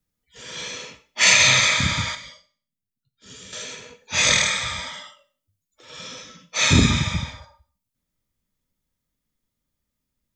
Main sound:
sigh